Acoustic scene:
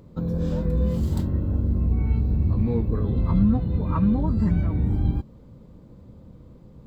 car